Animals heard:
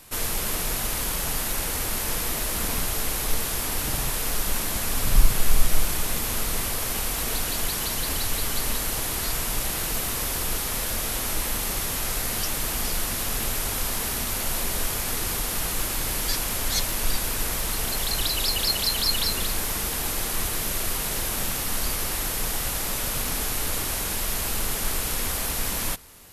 Hawaii Amakihi, House Finch